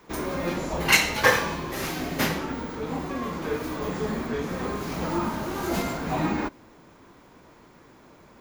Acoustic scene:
crowded indoor